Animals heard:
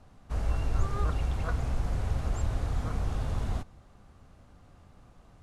Canada Goose